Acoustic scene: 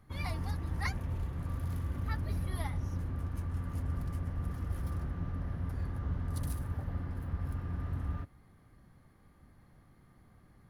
car